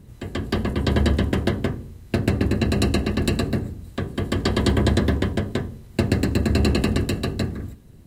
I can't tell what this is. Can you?
Metal Ripple - Gearlike
Rippling sound from a metal vent that has rhythm of gear movement